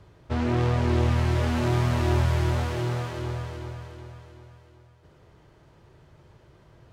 BflatEflat-PulseLongADSR
Pulse made on Roland Juno-60 Synthesizer